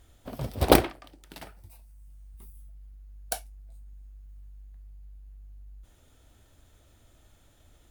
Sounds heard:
door open close, light switch